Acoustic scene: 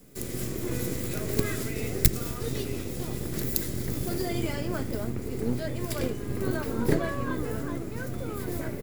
crowded indoor